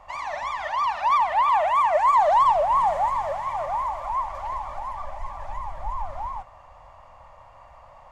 ambulance, street, traffic, city, Poland
city, Poland, traffic